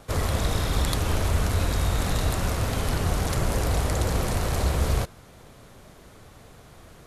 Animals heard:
Red-winged Blackbird